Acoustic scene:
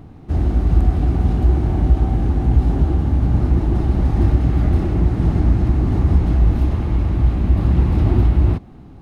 subway